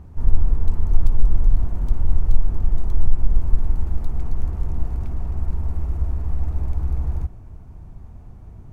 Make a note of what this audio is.
reel to reel tape machine start stop rewind spinout flappy smaller reel
reel, start, rewind, spinout, stop, flappy